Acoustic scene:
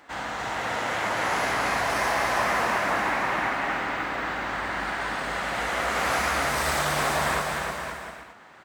street